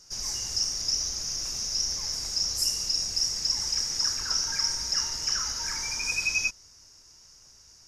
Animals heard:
Barred Forest-Falcon, Thrush-like Wren